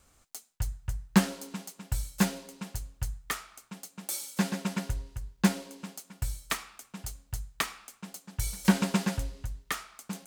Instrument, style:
drum kit, funk